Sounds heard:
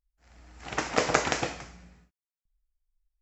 bird, wild animals, animal